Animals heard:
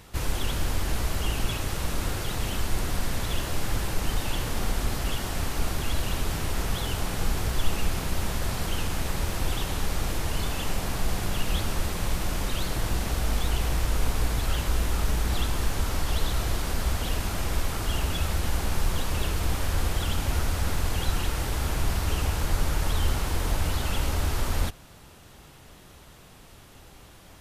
Red-eyed Vireo